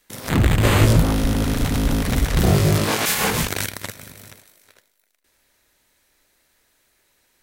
Electric Shock 6
Sounds developed in a mix of other effects, such as electric shocks, scratching metal, motors, radio and TV interference and even the famous beetle inside a glass cup.
Electronic, Mechanical, Sci-fi